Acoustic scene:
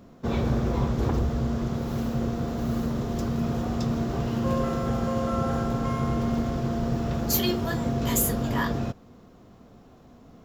subway